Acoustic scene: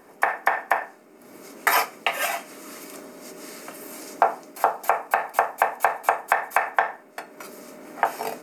kitchen